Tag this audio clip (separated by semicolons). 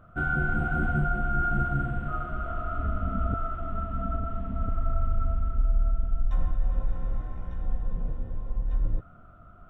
Scary; Ghost; Creature; Sci-Fi; Zombie; Thriller; Wicked; Fantasy; Monster; Devil; Sinister; Nightmare; Reverb; Sounds; Vampire; Spooky; Atmosphere; Horror; Melody; Mystery; Creepy; Eerie; Halloween; Evil; Haunting; Dark; Haunted; Music; Hell; Strange